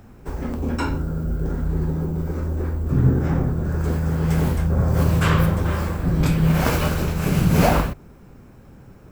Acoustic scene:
elevator